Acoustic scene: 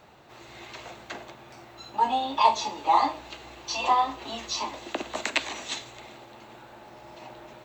elevator